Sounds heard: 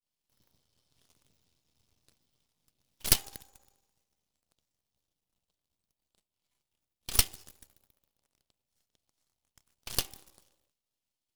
thump and thud, bicycle, vehicle